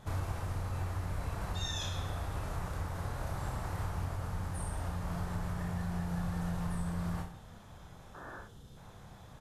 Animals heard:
Blue Jay, White-throated Sparrow